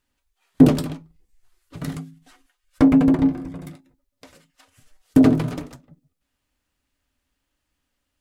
jug impacts
Dropping an empty plastic jug on concrete floor.
bottle, bounce, jug, bang, plastic, concrete, drop